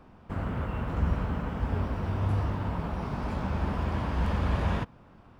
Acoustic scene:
street